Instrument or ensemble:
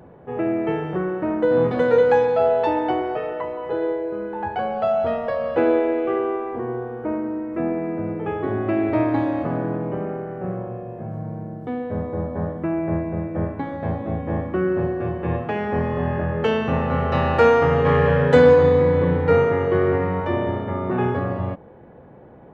solo piano